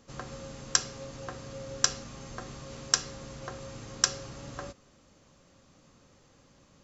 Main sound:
valve